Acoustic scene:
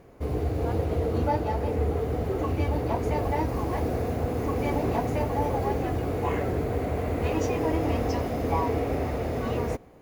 subway